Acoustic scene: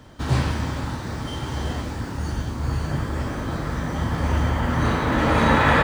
street